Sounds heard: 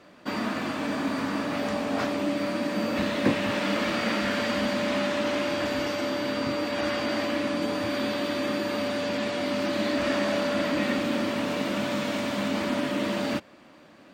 vacuum cleaner